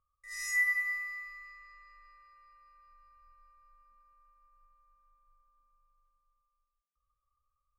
Bowed Bell 01
cymbal cymbals drums one-shot bowed percussion metal drum sample sabian splash ride china crash meinl paiste bell zildjian special hit sound groove beat
china, sound, cymbals, crash, ride, groove, zildjian, hit, special, splash, bell, sabian, bowed, beat, metal, drums, drum, sample, paiste, meinl, percussion, cymbal, one-shot